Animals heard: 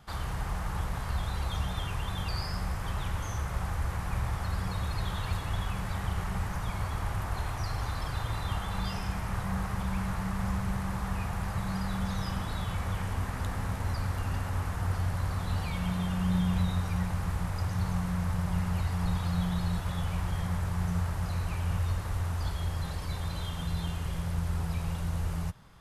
Veery